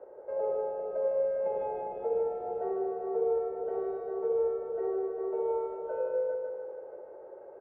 Spooky piano tune
Music I made in GarageBand for something called Victors Crypt. Use it to what you want.
I think this would be perfect for horror, creepy, scary stuff. Hope you like it.
fear, atmos, evil, phantom, frightful, film, terror, hell, bogey, haunted, scary, spooky, piano, suspense, delay, nightmare, ghost, sinister, Gothic, macabre, background-sound, terrifying, drama, dramatic, creepy, fearful, anxious, weird, horror, thrill